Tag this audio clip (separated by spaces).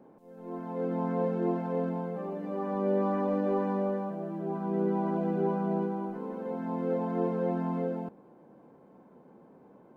strings synth electronica